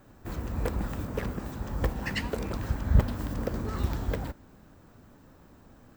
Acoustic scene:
park